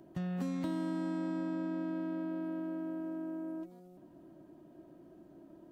Samples of a (de)tuned guitar project.